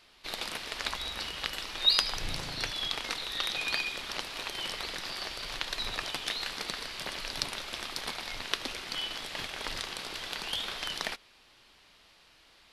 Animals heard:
Apapane, Iiwi